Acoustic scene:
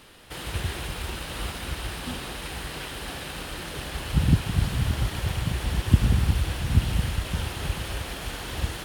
park